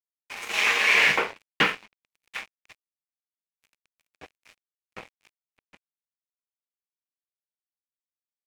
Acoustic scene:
restroom